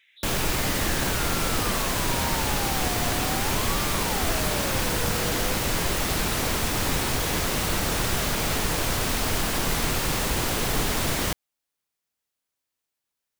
Colorino light probe, incandescent light, round bulb on & off
Pointing the Colorino at the light above my desk. The Pitch rises sharply from the resting level as I turn on the light. Slight movements of my hand give it more or less light, so the pitch varies. When it's pointed directly at the light it receives more than it can handle, like pegging a physical meter, it can't go any higher, so the AC modulation of the light isn't reflected in the tone anymore. When I turn off the light the pitch drops sharply to resting level = no light.
The Colorino Talking Color Identifier and Light Probe produces a tone when you hold down the light probe button. It's a pocket sized 2-in-1 unit, which is a Color Identifier/Light Detector for the blind and colorblind. The stronger the light source, the higher the pitch. The more light it receives, the higher the pitch. So you can vary the pitch by moving and turning it.
Recorded from line-in on my desktop using Goldwave. Low-pass filter was applied to lock out the 16khz sampling frequency.